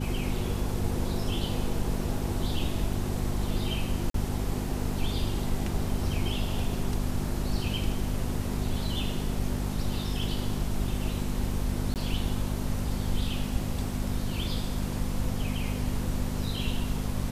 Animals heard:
Red-eyed Vireo